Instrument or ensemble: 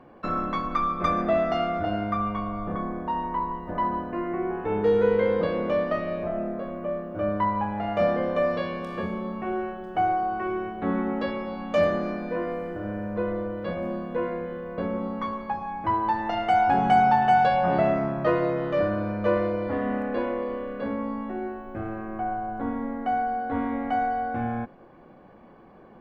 solo piano